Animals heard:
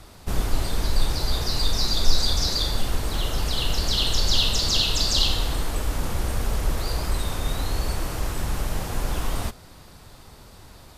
Eastern Wood pewee, Ovenbird